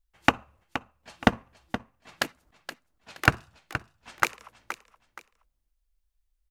Melon Impacts 3
Shooting a melon with a Longbow.
Archery, arrow, arrows, bow, melon, shoot